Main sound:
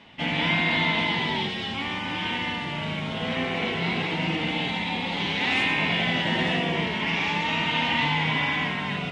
sheep or goat bleat